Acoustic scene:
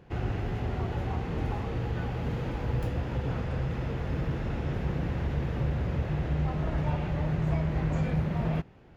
subway